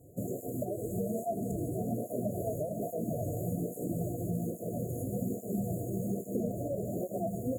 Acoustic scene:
cafe